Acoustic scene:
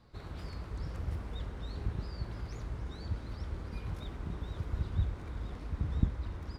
park